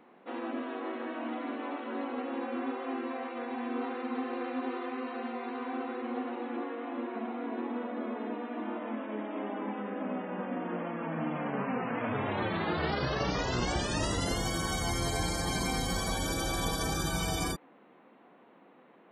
thx test 1
I first had a look at the original THX sound and tried to reproduce what I saw. The final chorus sounds bad because it's hand-drawn, so the right notes aren't hit plus the lines aren't straight so the pitches keep moving around a bit.
doodle, hand-drawn